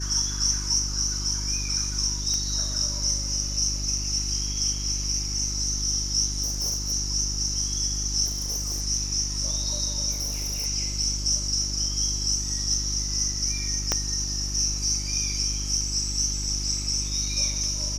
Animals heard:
Black-faced Antthrush, Hauxwell's Thrush, Piratic Flycatcher, Pygmy Antwren, Spot-winged Antshrike, Thrush-like Wren